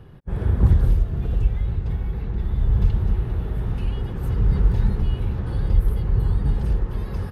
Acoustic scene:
car